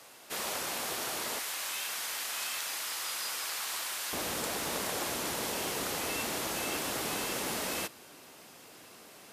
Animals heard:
Red-breasted Nuthatch, Yellow-rumped Warbler